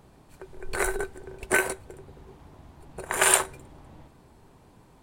Tin Can playing
Tin Can: playing with tin-can, tin-can rolling, tin-can fall,
metal, can, tin, bin